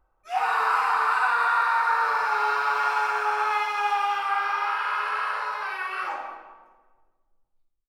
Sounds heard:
screaming, human voice